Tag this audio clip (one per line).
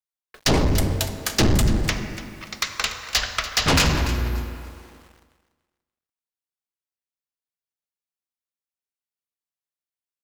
artificial
breaker
cinematic
circuit-breaker
effect
electric
film
fx
game
impact
lights
light-switch
machine
mechanical
movie
neon
projector
sfx
shutdown
sound-design
sounddesign
soundeffect
spotlight
starter
start-up
switch
toggle
tumbler-switch